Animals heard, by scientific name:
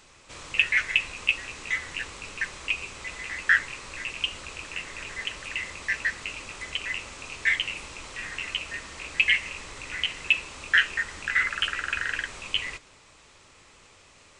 Boana bischoffi, Sphaenorhynchus surdus